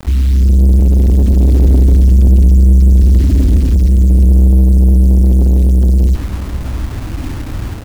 Peaceful Air Plane
This is a field recording of an air plane, slightly denoised from birds sounds. Stereo field is also processed.
Recorded in Moscow region, Russia with DPA 4060, Telinga dish, Sound Devices MixPre-D and Sony PCM D100